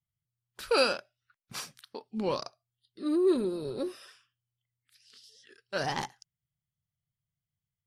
AS086508 disdain
voice of user AS086508
aversion, contempt, despisement, despite, despitefulness, disdain, disgust, female, human, loathing, repugnance, repulsion, revulsion, scorn, vocal, voice, woman, wordless